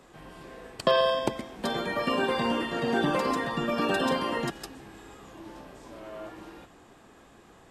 WOF slots6
Casino background noises, slot machine noises, clicking, players laughing and making comments, Wheel of fortune bell,
money, field-recording, spinning-wheel, slot, clicking, machine, jack-pot, casino